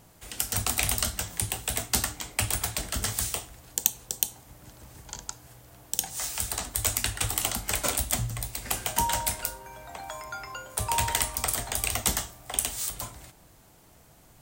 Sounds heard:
keyboard typing, phone ringing